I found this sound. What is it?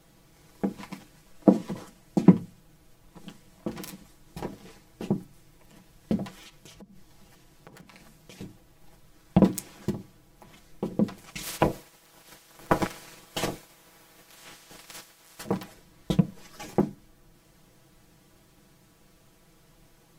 wood 16b trekkingshoes shuffle
Shuffling on a wooden floor: trekking shoes. Recorded with a ZOOM H2 in a basement of a house: a large wooden table placed on a carpet over concrete. Normalized with Audacity.
footsteps, steps